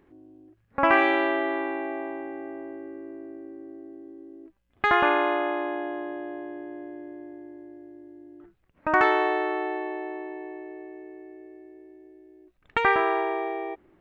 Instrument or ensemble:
electric guitar